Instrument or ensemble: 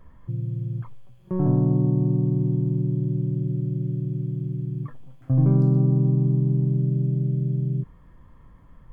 electric guitar